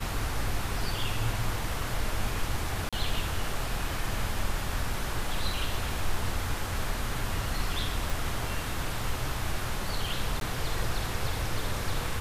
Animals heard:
Ovenbird, Red-eyed Vireo